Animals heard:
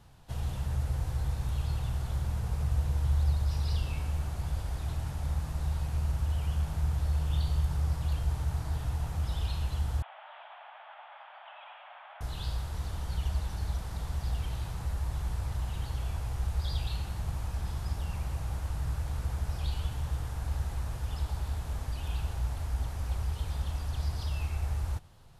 Ovenbird, Red-eyed Vireo